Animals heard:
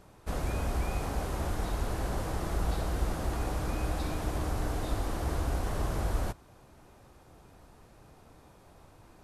Tufted Titmouse